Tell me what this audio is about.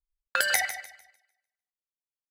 Retro Game Sounds SFX 45
Shoot, Sounds, effect, fx, gameaudio, gamesound, pickup, sfx, shooting, sound, sounddesign, soundeffect